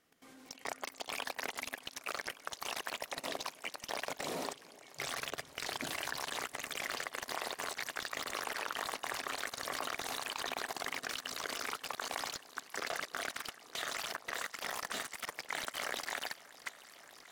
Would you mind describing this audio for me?
recorded while stirring noodles with tomatoes sauce in a pot
greasy, stirring, snort, slick, slime, noodles